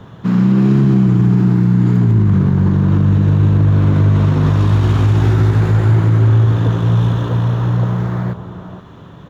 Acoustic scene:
street